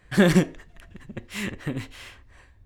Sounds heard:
laughter, human voice